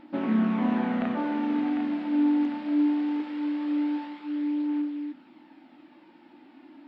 A piano with a lot of EQ and a synth with a lot of background vinyl. 80-bpm in 4/4.